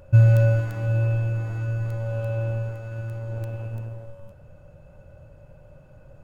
A metallic percussive sound of my house. I added reverb and some effects with audacity.